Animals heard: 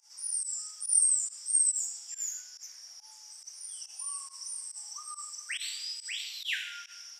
Screaming Piha